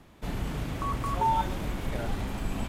Traffic light for pedestrians. People talking in Japanese. Traffic. Music in the background.
20120807